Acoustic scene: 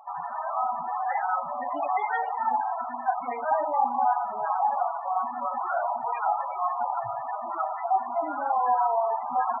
cafe